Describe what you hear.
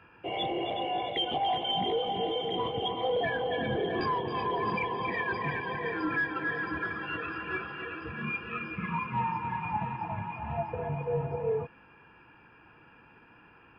Samurai Jugular - 34
A samurai at your jugular! Weird sound effects I made that you can have, too.
effect, sound, trippy, sci-fi, time, dilation, high-pitched, sfx, sweetener, experimental, spacey